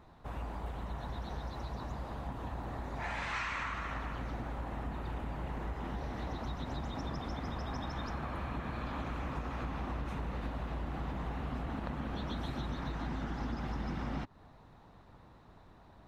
Small Train
Couldn't record too much of it unfortunately, but I got a hiss sound from the train coming down the rail. It was only the front and back part, nothing in between. That's why it's so short. Hope it's ok
Sony Cybershot Camera